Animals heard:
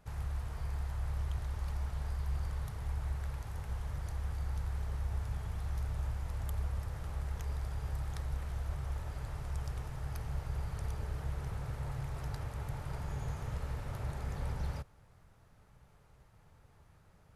Ovenbird